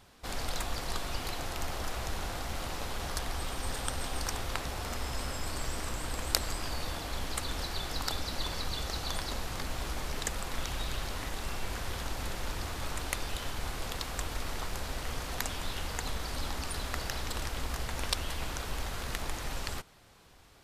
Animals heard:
Black-and-white Warbler, Black-throated Green Warbler, Eastern Wood pewee, Ovenbird, Red-eyed Vireo, Unknown